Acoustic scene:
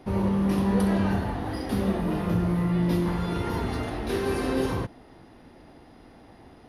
crowded indoor